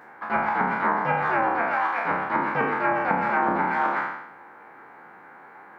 Wierd Loop 006 120bpm
Loops created by cut / copy / splice sections from sounds on the pack Ableton Live 22-Feb-2014.
These are strange loops at 120 bpm. Hopefully someone will find them useful.
loop, rhythmic, delay, strange, 120bpm, seamless-loop, synthesized, synthetic, echo, loopable